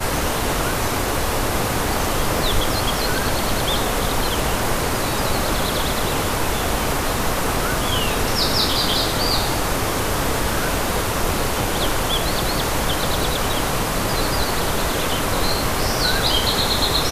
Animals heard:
Fox Sparrow, Mountain Quail